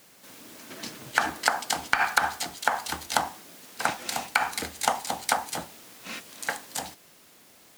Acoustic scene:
kitchen